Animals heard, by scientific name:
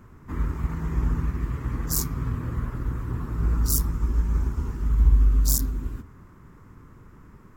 Chorthippus brunneus